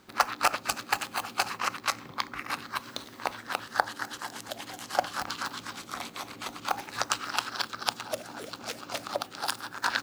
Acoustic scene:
restroom